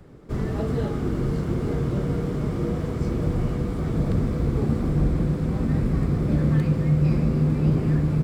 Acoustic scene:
subway